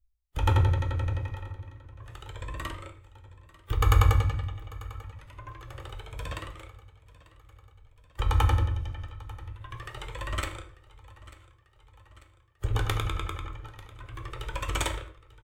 Cartoon 4'' Boing w. modulation
Cartoon Boing Sound created with a ruler. The 101 Sound FX Collection